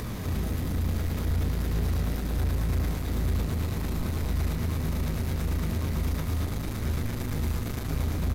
FP Diesel Tractor Driving
Ford 4000 Diesel Tractor runs in cold weather.
farm, tractor, diesel, motor